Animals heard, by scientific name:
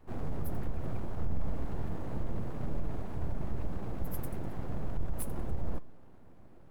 Caedicia simplex